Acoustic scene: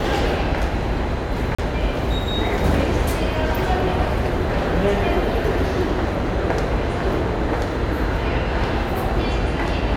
subway station